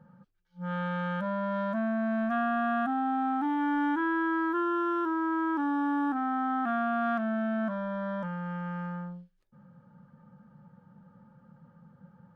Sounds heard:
wind instrument and woodwind instrument, musical instrument, music